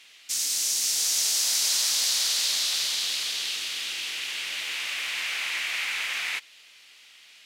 syth winds
a syth wind made of arturia matixbrute
syth, fx, winds, sound, sfx, effect, haunt